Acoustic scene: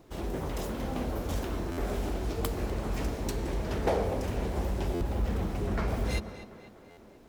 subway station